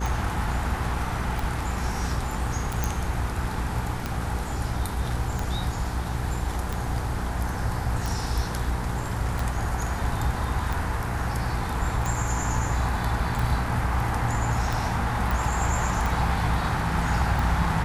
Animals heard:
Black-capped Chickadee, Gray Catbird, unidentified bird